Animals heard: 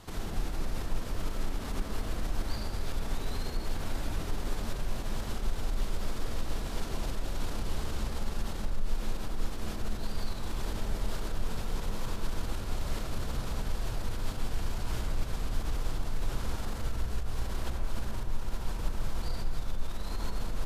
Eastern Wood pewee